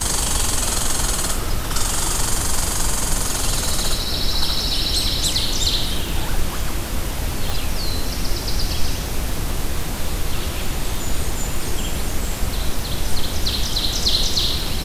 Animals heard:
Black-throated Blue Warbler, Blackburnian Warbler, Ovenbird, Pine Warbler, Red Squirrel, Red-eyed Vireo